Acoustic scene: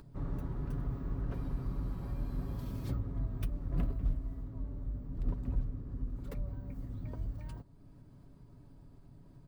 car